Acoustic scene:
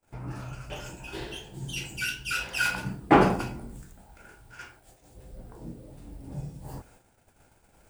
elevator